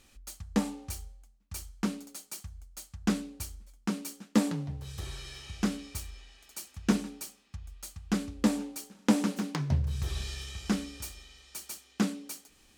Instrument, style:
drum kit, rock